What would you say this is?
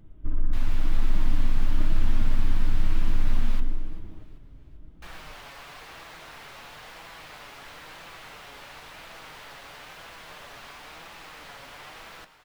Monster Exhale
monster, creature, fantasy, exhale